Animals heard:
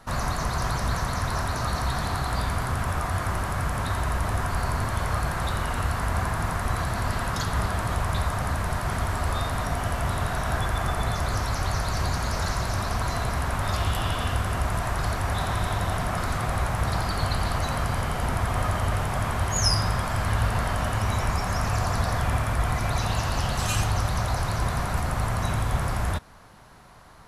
Common Grackle, Red-winged Blackbird, Song Sparrow, Swamp Sparrow, Yellow Warbler